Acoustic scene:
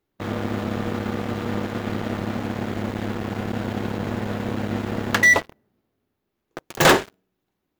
kitchen